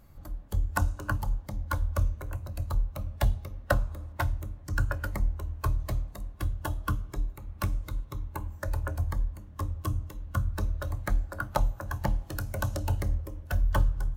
Table Drums
This is someone hitting a table like they are playing the drums.
Drums, field-recording, Music